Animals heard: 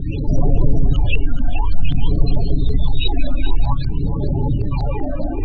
Eastern Wood pewee, Red-eyed Vireo